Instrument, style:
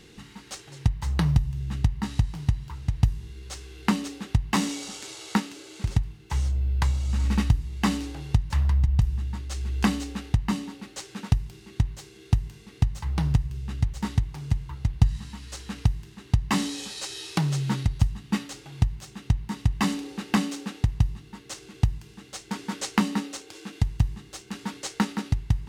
drum kit, jazz